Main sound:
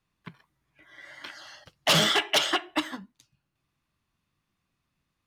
cough